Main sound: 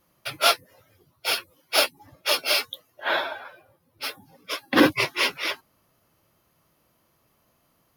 sniff